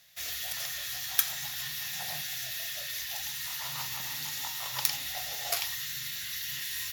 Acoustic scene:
restroom